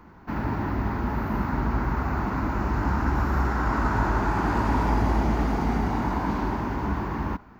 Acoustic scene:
street